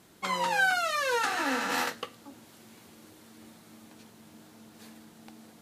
This is a door creaking.